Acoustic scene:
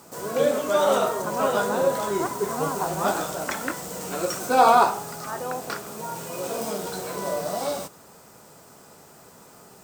restaurant